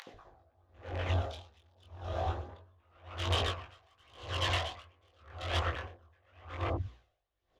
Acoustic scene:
restroom